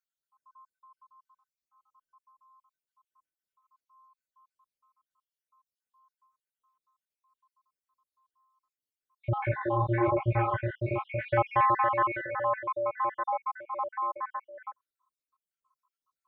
a foggy kind of horn, created with TAL-U-No-62 (Juno 60 sound for free!)
and various effects...uploaded for Michael (TheBadger)
cheers
J